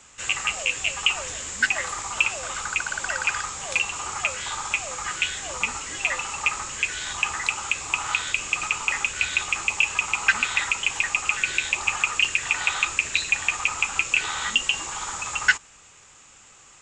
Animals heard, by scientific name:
Boana prasina, Physalaemus cuvieri, Sphaenorhynchus surdus